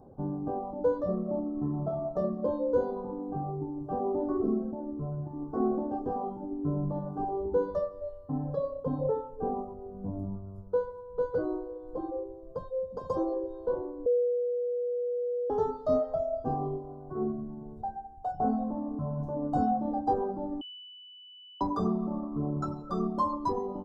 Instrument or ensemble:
solo piano